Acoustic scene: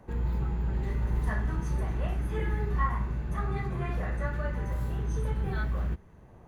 subway